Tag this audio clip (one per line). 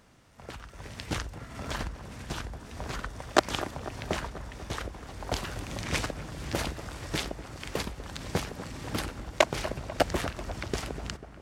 boots
crunch
foley
grass
outdoors
sfx
trail
walk
walkingboots